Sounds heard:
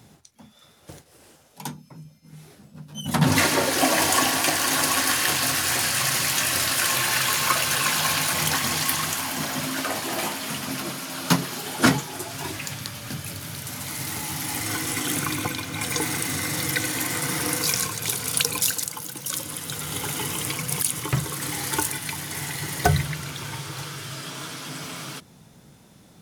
running water, toilet flushing